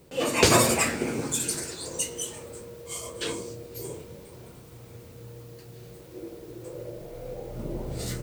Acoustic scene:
elevator